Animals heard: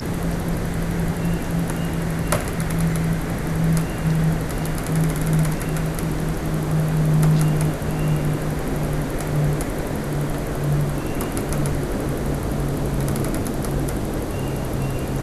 Tufted Titmouse